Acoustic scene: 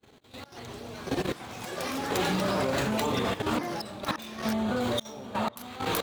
restaurant